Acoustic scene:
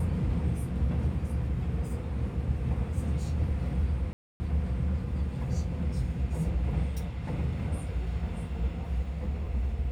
subway